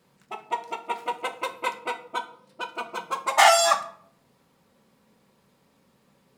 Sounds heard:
chicken and rooster, fowl, livestock and farm animals and working animals, animal